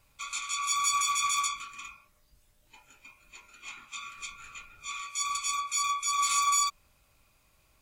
This is a recording of a metal desk creaking with very little movement. I recorded this sound, amplified it, and removed the white noise. That's the only processing this sound has gone through.
I'm sure this sound can be modified in many different ways and put to countless uses.
Be sure to check out the variations of this sounds from the "Creaking Metal Pack"
Recorded with: Shure SM57 Dynamic Microphone.